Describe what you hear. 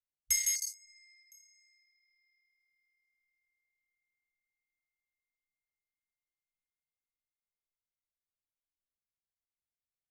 brass bell 01 take5
This is the recording of a small brass bell.
bell, brass, ding